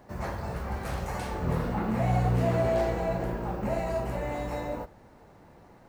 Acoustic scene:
cafe